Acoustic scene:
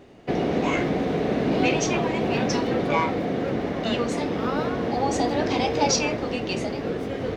subway